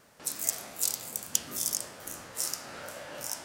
icicle tree
Moving the branches of a tree that is completely coated in ice.